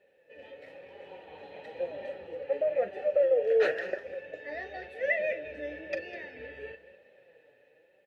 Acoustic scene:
park